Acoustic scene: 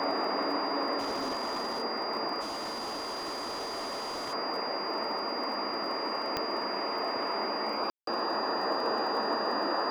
street